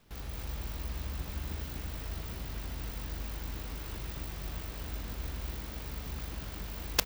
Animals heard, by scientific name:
Poecilimon ornatus